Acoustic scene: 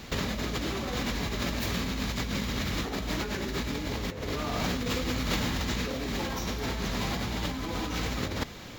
cafe